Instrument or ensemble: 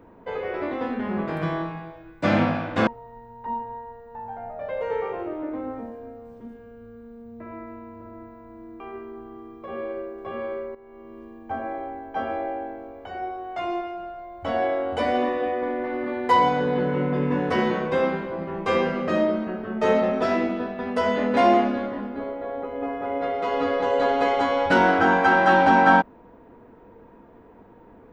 solo piano